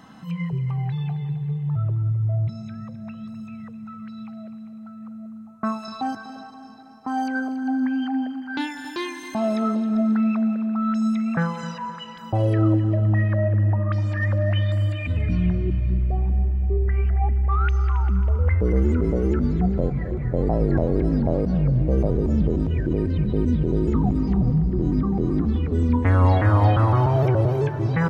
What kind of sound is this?
Soundscape Karmafied 02
Made with Korg Karma.
atmospheric, soundscape, synth